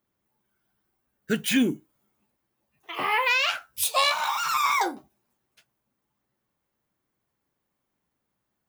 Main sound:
sneeze